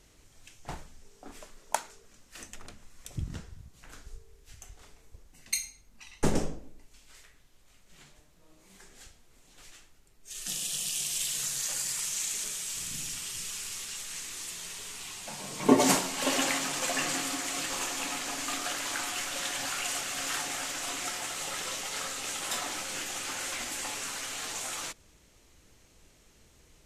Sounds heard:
door open close, footsteps, light switch, running water, toilet flushing